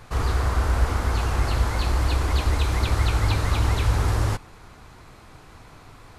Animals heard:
Gray Catbird, Northern Cardinal